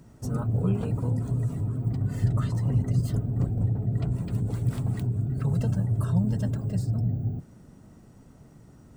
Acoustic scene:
car